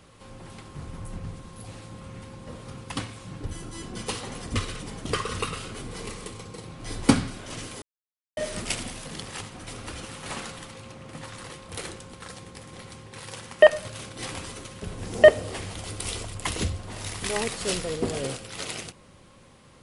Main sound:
alarm